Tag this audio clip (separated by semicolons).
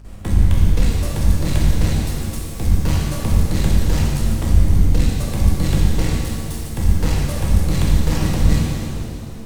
dance; breaks; big; funk; beat